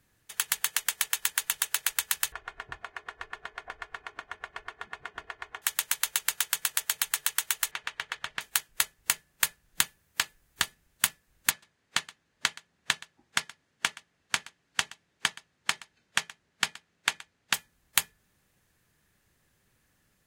Strobe click
The noise of a strobe light.Recorded with a Zoom H2n.
Normalized and noise reduction with Audacity.
electricity, Sound-effect, machine, strobe